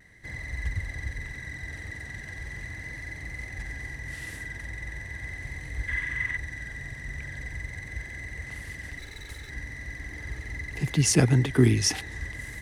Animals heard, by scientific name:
Oecanthus californicus